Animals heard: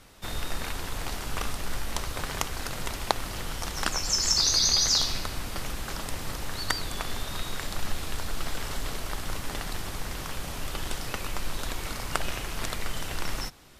Chestnut-sided Warbler, Eastern Wood pewee